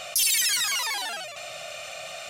sfx-downward-5
Made with a KORG minilogue